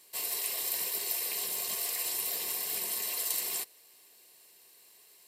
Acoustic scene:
restroom